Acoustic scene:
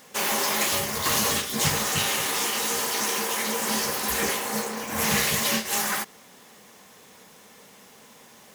restroom